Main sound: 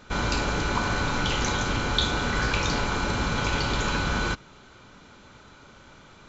pump